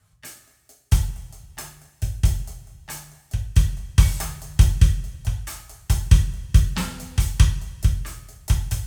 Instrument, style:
drum kit, rock